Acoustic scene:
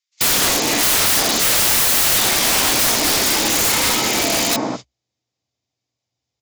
crowded indoor